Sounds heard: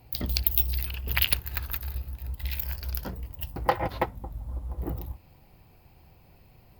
door open close, footsteps, keychain